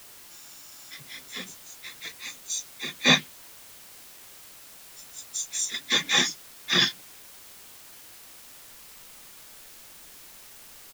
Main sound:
sniff